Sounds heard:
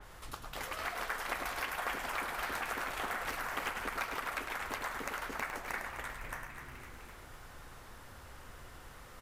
applause, cheering, clapping, human group actions, hands